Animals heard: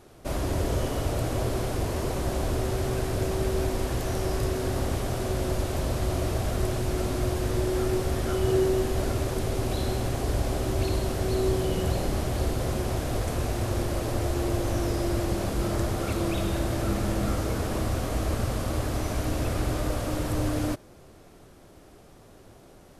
American Crow, American Robin